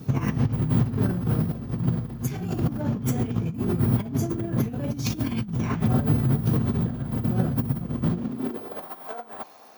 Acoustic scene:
bus